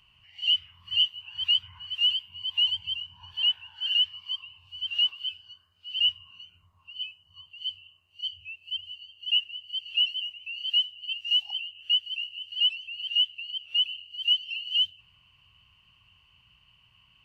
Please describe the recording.
Sample of spring peepers in a small pond. Slight road noise in the background. Recorded with internal Macbook mic using Audacity.